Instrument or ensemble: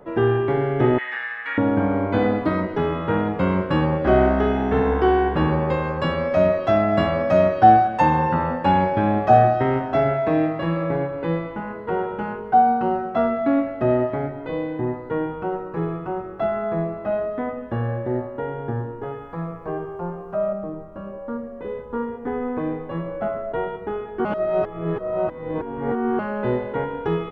solo piano